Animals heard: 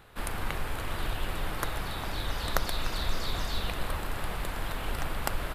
Ovenbird, Red-eyed Vireo